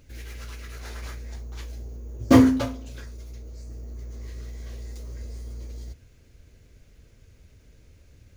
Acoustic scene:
kitchen